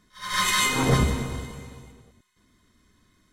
accordion crescendo 5
accordion band filtered remix
accordion, crescendo, transformation